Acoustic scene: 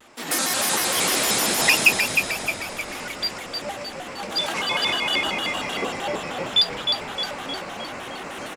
bus